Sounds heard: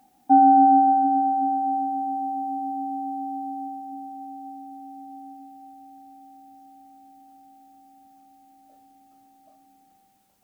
musical instrument, music